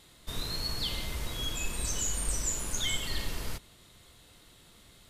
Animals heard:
Blackburnian Warbler, Blue-headed Vireo, Eastern Wood pewee, Hermit Thrush, Wood Thrush